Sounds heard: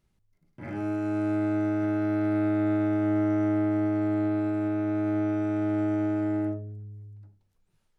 bowed string instrument, musical instrument, music